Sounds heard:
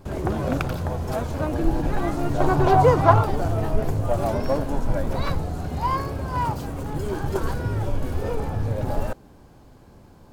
conversation, speech, human voice